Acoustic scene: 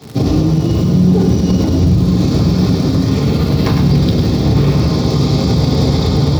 residential area